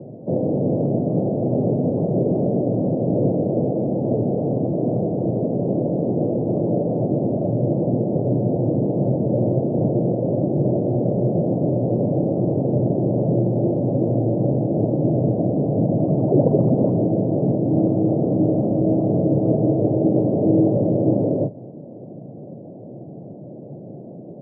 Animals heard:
Barred Owl, Black-throated Green Warbler, Blackburnian Warbler, Hermit Thrush, Ovenbird